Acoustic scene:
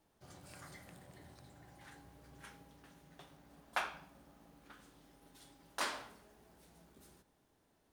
kitchen